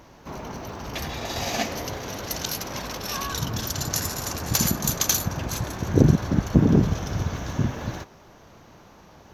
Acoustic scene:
street